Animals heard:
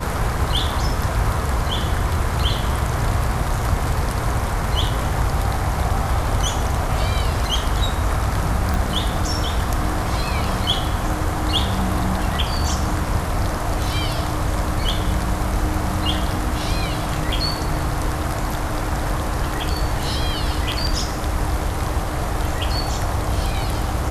Gray Catbird